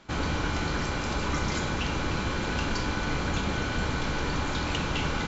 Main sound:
pump